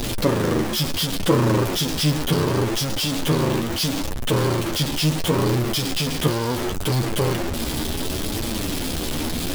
Beat Box Fail Loop 60 BPM
mouth, beats, beat-box, beat, beatbox, improv, dare-19